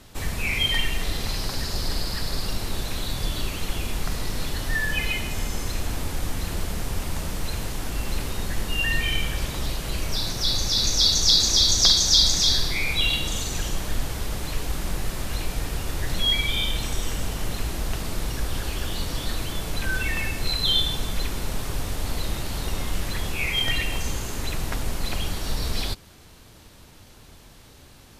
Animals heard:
Hermit Thrush, Mourning Warbler, Ovenbird, Pine Warbler, Veery, Wood Thrush